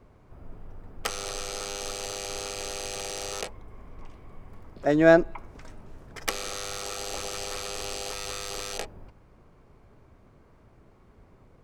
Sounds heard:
alarm, door, domestic sounds and home sounds